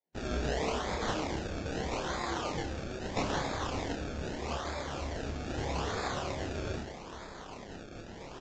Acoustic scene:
crowded indoor